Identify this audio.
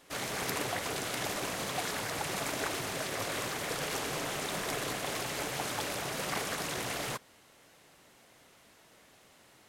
Waterfall recorded close to the water.
tangara, bird, belo-horizonte, morning, river, cachoeiras, nature, rural, minas-gerais, brasil, field-recording, stream, rio-acima, birds, water, forest, brazil, countryside, waterfall